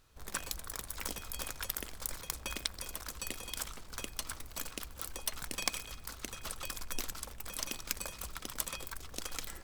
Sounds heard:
drip, liquid